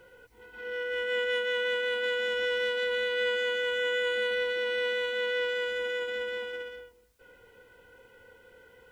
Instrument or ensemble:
viola